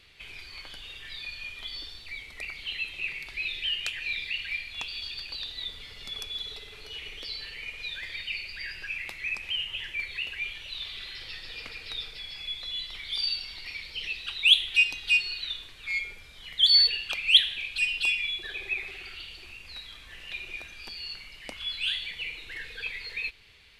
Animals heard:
Apapane, Hawaii Amakihi, Iiwi, Red-billed Leiothrix